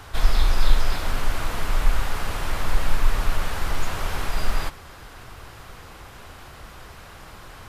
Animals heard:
Black-throated Green Warbler, Ovenbird